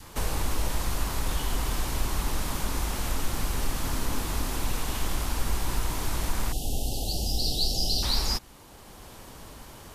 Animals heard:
Common Yellowthroat